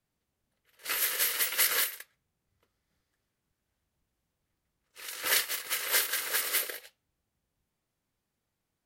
money shaken in bucket
Change shaken in a bucket. Perfect if you need a charity sfx. Recorded with a Zoom H1. Neutral background.
Money, shake, bucket